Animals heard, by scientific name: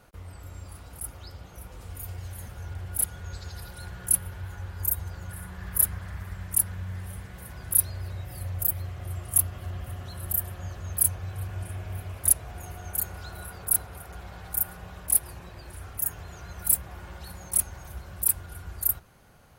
Pholidoptera griseoaptera